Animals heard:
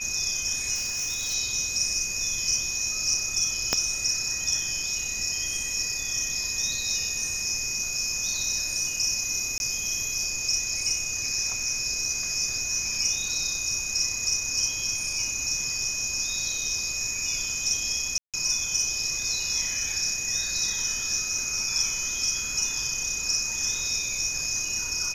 Barred Forest-Falcon, Black-faced Antthrush, Buff-throated Woodcreeper, Long-winged Antwren, Piratic Flycatcher, Spot-winged Antshrike, Thrush-like Wren, Undulated Tinamou, unidentified bird